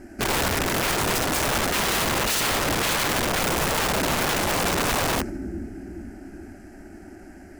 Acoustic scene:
subway